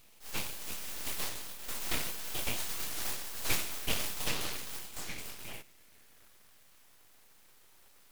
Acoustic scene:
restroom